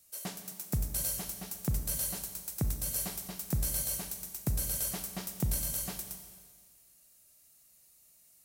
Drum loop played on Yamaha electronic drums, edited on audacity